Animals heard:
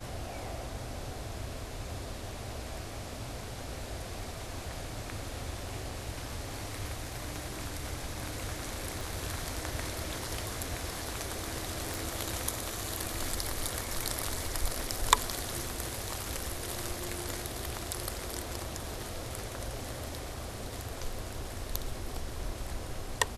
Northern Cardinal